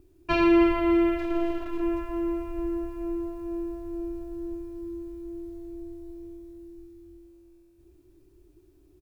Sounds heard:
piano, keyboard (musical), musical instrument, music